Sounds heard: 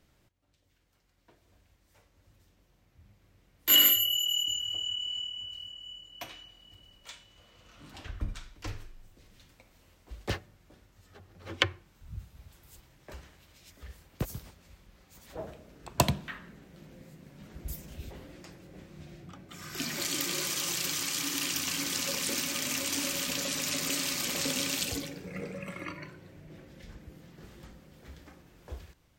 bell ringing, door open close, footsteps, light switch, running water